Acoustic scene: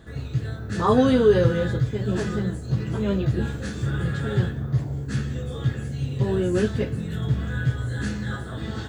cafe